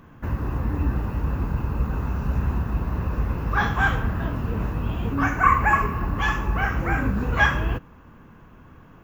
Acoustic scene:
park